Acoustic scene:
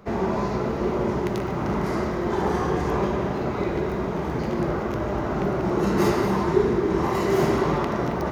restaurant